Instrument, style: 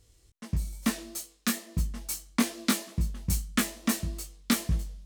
drum kit, funk